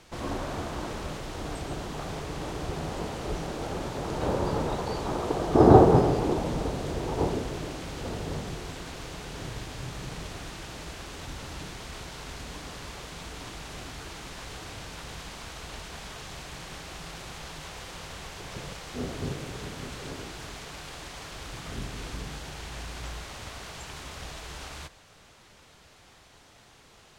donder21tm30
Part of the thunderstorm that passed Amsterdam in the morning of the 9Th of July 2007. Recorded with an Edirol-cs15 mic. on my balcony plugged into an Edirol R09.
thunderclap, field-recording, rain, nature, thunder